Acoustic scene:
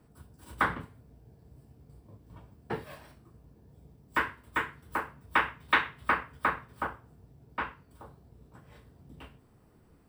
kitchen